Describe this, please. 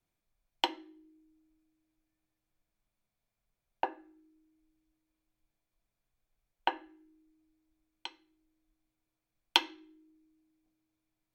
repinique-rod
A repinique (samba drum), hit on the tuning rod with a wooden stick.
Recording hardware: Apogee One, built-in microphone
Recording software: Audacity
drum, drums, percussion, samba